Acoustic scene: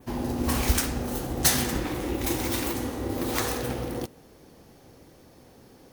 elevator